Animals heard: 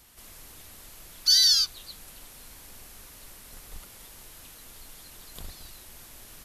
Eurasian Skylark, Hawaii Amakihi